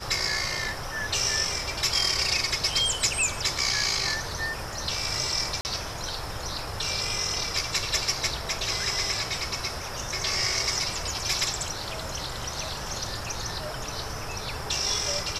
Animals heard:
Helmeted Guineafowl